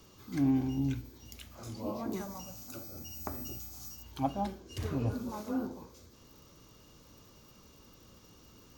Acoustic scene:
restaurant